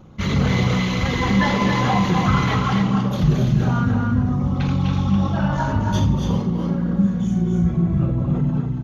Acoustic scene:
cafe